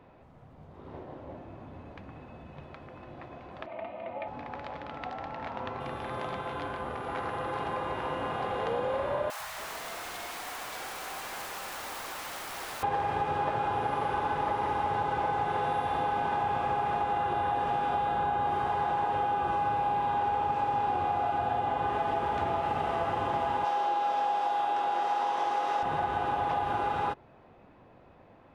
BS Sirens and horns 01.08.2015
Powerful sound of sirens and horns from 71st anniversary of Warsaw Uprising
Recorded with Zoom H4n + Rode mic.
air-raid, alarm, danger, end-of-days, horns, sirens, war, warning, Warsaw-Uprising